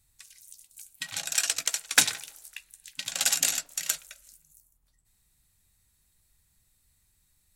A manual water pump. Recorded West Lafayette Indiana.
water, pumping-water